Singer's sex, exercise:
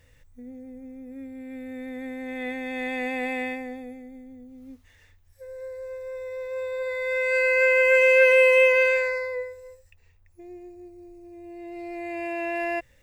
male, long tones